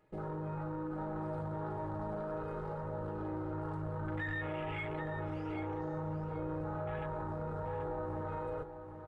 Churchbells Blackbird Watering
Garden bliss, a blackbird
singing, those bells ringing and the sound of watering some plants. All
that was recorded with a Sharp MD-DR 470H minidisk player and the
Soundman OKM II in April 2007.
allotment, blackbird, churchbells, field-recording, garden